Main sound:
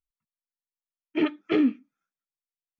throat clearing